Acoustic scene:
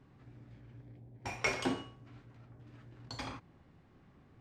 kitchen